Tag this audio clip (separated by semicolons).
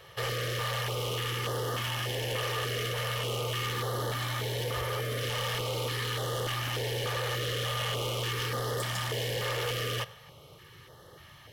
disk; drive; hard; hdd; machine; motor; rattle; seagate